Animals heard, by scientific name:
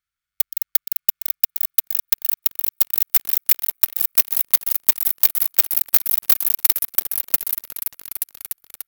Barbitistes kaltenbachi